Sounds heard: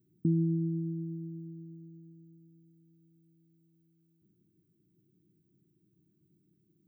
piano, keyboard (musical), musical instrument, music